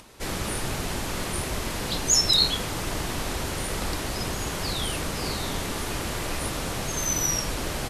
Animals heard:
Orange-billed Nightingale-Thrush, Rufous-collared Sparrow